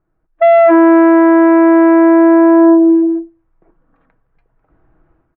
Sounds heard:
wind instrument and woodwind instrument, musical instrument, music